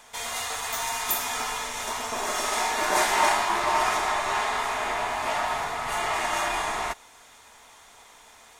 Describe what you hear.
metal drag&drop
drag & drop of heavy metal poles in an empty car park with more than 8 seconds of natural reverb.
recorded location :Théâtre-Auditorium de Poitiers-France
recorded with a couple of Neumann KM184 directly in protools via an M-box